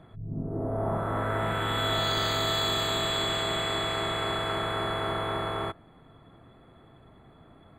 anxiety sound-1-Tanya v
bad dream sound